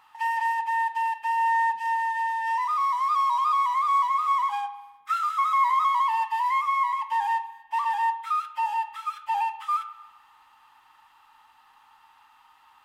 music greek flute rec in my home studio
delta, flute, greek, iek, skaros